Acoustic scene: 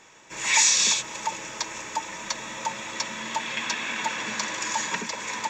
car